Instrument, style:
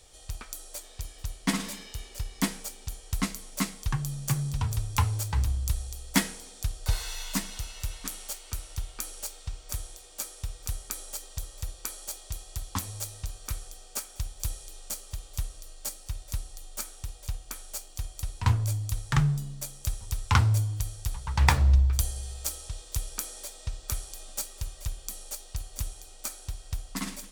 drum kit, latin